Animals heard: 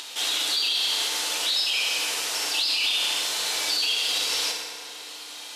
Red-eyed Vireo, Winter Wren